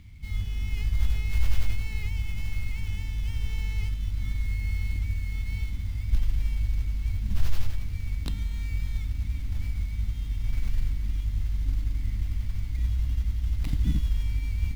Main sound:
mosquito